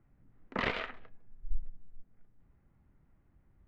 Small Metal Objects Falling
chain, dropping, falling, impact, marbles, metal, toys